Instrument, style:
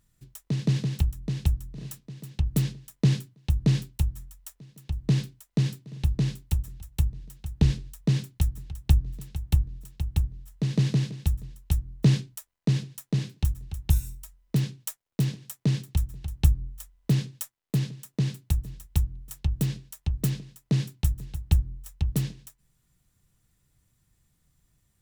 drum kit, funk